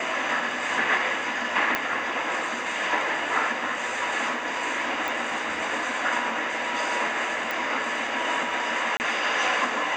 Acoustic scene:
subway